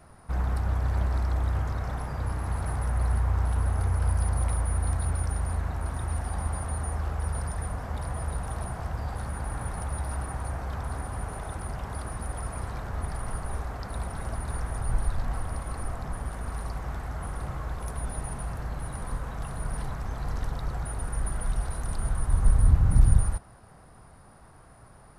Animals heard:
Tufted Titmouse